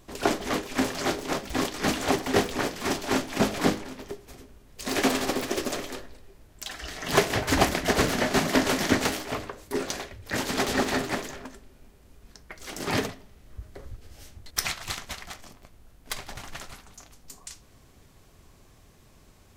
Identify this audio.
Water Bottle Shake
Shaking different water bottles, one has lots of soap and water in it, another has alcohol, another has a bit of water and a little soap...
Recorded with Zoom H2. Edited with Audacity.
alcohol, bar, bartender, bottle, cocktail, drink, liquid, mix, mixer, mixing, plastic, shake, shaking, show-off, stir, water